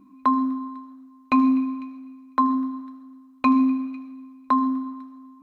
A short marimba loop i created a while ago!
It was part of my intern but this sample didnt make it through the final!
But i think it still can be use full in many ways!
Its the logic in stock Marimba of the EXS24 wich i really love